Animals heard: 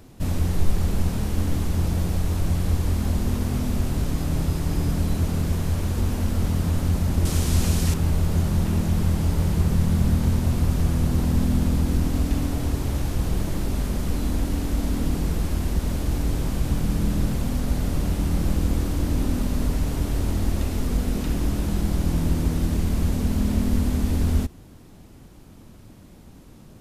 Black-throated Green Warbler